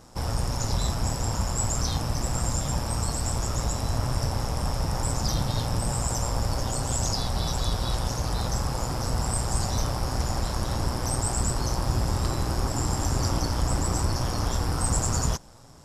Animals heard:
Black-capped Chickadee